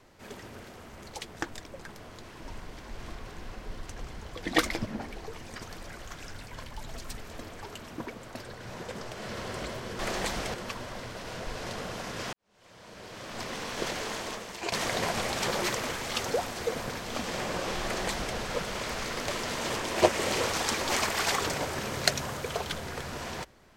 Recorded in mid summer near Southwest Harbor on Mt. Desert Island off the Maine coast with a Marantz PMD661 and an Audio Technica BP4025 stereo mic. Small waves on a rocky beach.
Maine, ocean, waves, shore, surf, field-recording, sea, coast